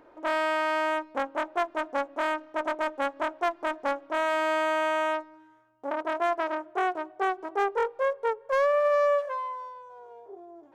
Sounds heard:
brass instrument, musical instrument, music